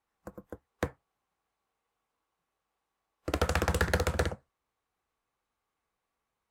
Hits on the table
Just me hitting the table.
bang, blow, hits